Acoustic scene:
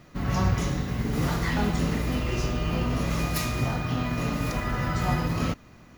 cafe